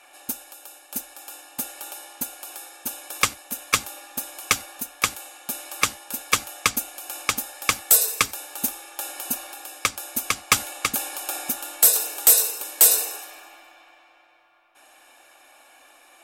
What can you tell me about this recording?
jazz beat using an SPD-20